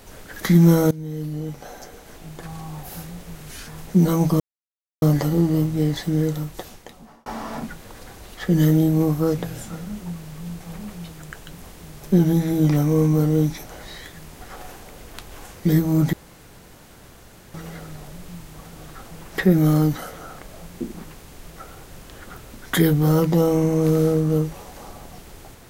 20070918 143246 IndiaZanskarThonde GrandFatherRecitingSutras
Field recording at the family house near Thonde Zanskar, India. Recorded by Sony PCM-D1.